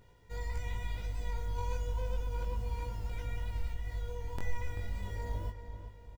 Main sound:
mosquito